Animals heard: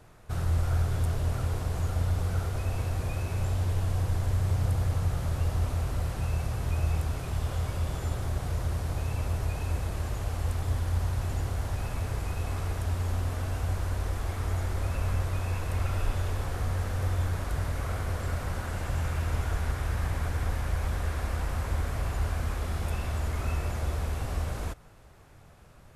American Crow, Tufted Titmouse